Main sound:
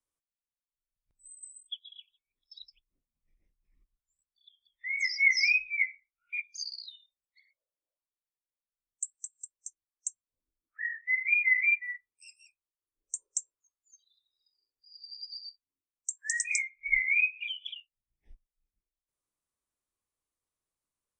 bird chirp